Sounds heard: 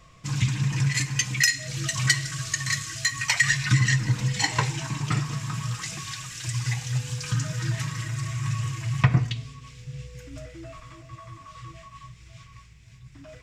cutlery dishes, phone ringing, running water